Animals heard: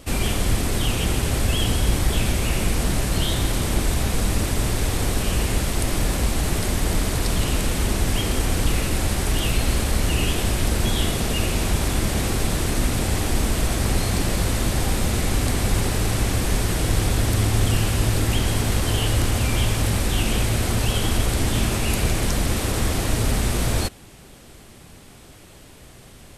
Scarlet Tanager